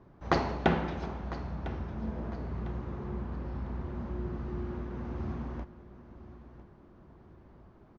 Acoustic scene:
elevator